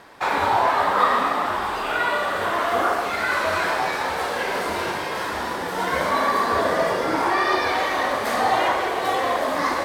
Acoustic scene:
crowded indoor